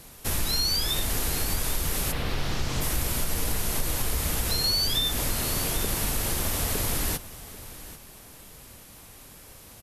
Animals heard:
Hawaii Amakihi